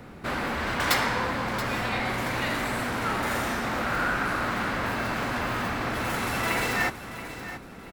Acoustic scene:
subway station